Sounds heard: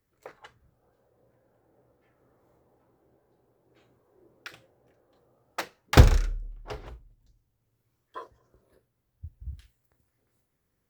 window open close